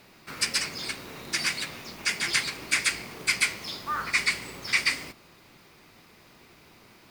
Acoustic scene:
park